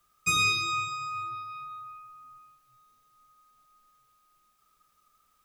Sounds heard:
keyboard (musical), musical instrument, music